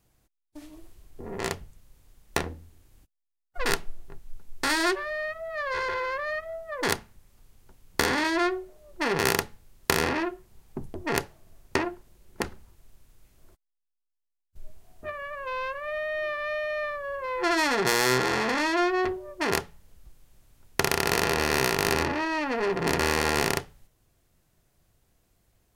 Squeaky creaking door
I closed my door a few times and recorded the noise it was making.
field-recording, old, open, wood